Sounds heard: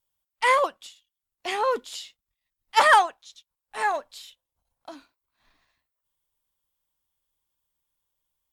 human voice